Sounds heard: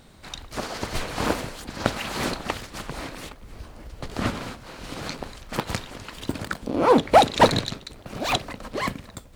zipper (clothing), domestic sounds and home sounds